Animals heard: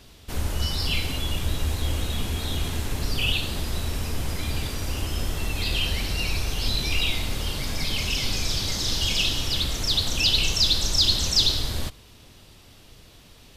Black-throated Blue Warbler, Hermit Thrush, Ovenbird, Red-eyed Vireo, Rose-breasted Grosbeak, Veery, Winter Wren